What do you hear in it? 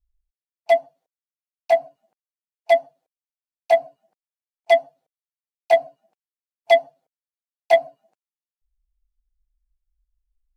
digital/modern 8 seconds timer - by Damir Glibanovic